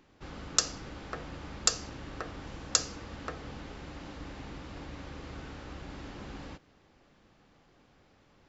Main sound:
valve